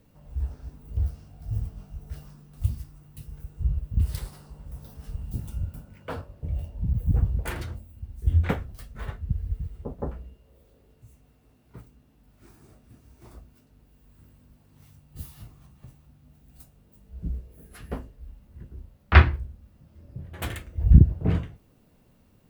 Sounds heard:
footsteps, wardrobe drawer open close